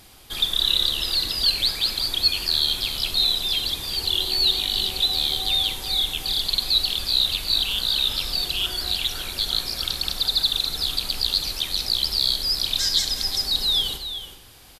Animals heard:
Erckel's Francolin, Eurasian Skylark, Hawaii Amakihi